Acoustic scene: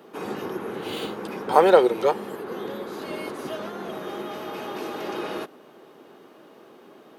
car